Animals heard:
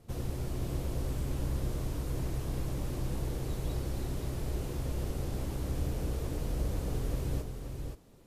Magnolia Warbler